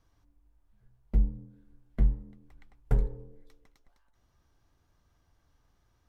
Bassy Tire Hit
Stomping on a large tire in boots
kick, hard